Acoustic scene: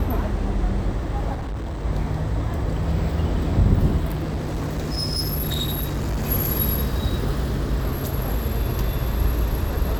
street